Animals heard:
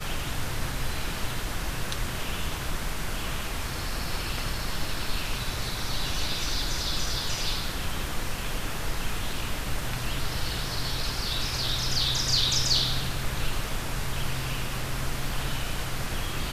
Ovenbird, Pine Warbler, Red-eyed Vireo